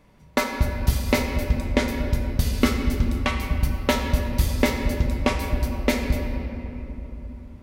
bateria alfil 2
Progressive Heavy Rock. It is my drumset (Pearl) recorded with a multi-track soundcard with different mics, AKG112, Shure57..., small hardwalled room. Processed with Logic Pro 8 —I added some Reverb—.
ride, drums, pearl, plates, progressive